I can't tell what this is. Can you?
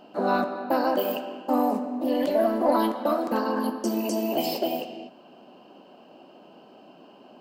Vocal Chops, Female, with Harmony
Vocal Chops I sung and made for my new song. Loops twice, the second time with harmony. Female voice, heavily processed and auto-tuned. 115 bpm.
115-bpm, Autotune, Chops, Compressed, Female, Harmony, Melody, Pitch, Reverb, Tuned, Vocal, Voice, Vox